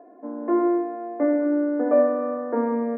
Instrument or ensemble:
solo piano